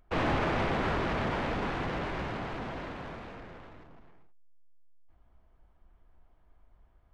Tri-Thunder Pile-Up 1 (0% Reverb)
Thunderclaps of three on top of each other. It's ominous, but the effect is arguably lessened by the complete lack of reverb. And it's not actual thunder, either.